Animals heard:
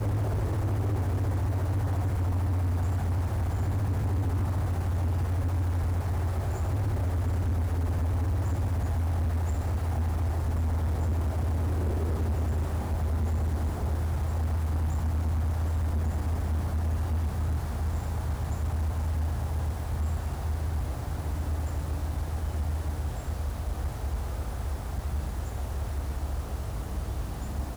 Black-capped Chickadee